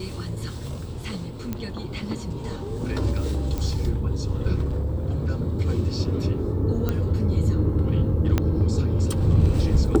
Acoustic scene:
car